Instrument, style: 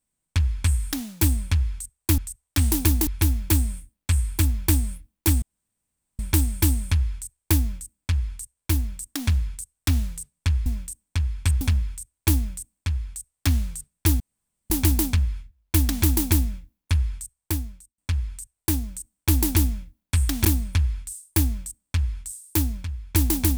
drum kit, rock